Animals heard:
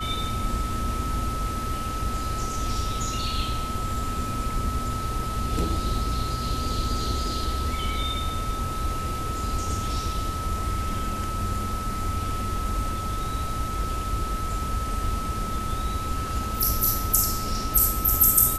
Eastern Wood-Pewee, House Wren, Ovenbird, Wood Thrush